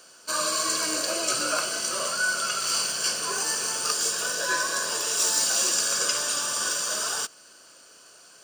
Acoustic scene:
restaurant